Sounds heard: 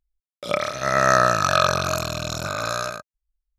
burping and eructation